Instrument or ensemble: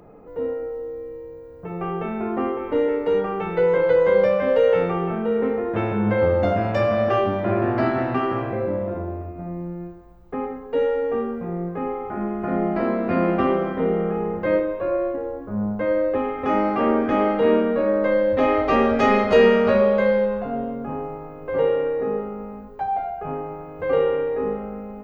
solo piano